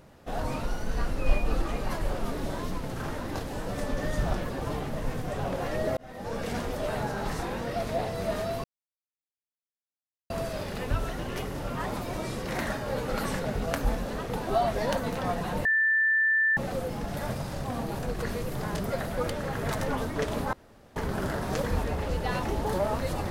Duesseldorf main station, Germany / Düsseldorf Hauptbahnhof atmo
Inside Duesseldorf main station. People passing by, talking.
Recorded with a Zoom H1.
Im Innenbereich am Düsseldorf Hauptbahnhof. Menschen laufen und reden.
general-noise, Duesseldorf, field-recording, station, ambient, main, atmo, Hauptbahnhof, ambience, people, ambiance